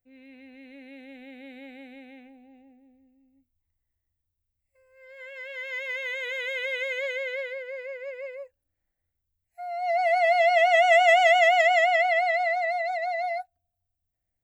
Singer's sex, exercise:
female, long tones